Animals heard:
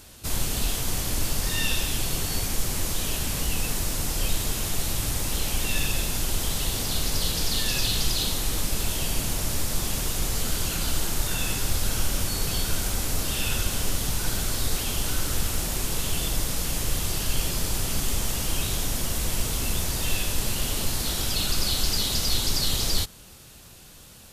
American Crow, Black-throated Green Warbler, Blue Jay, Ovenbird, Red-eyed Vireo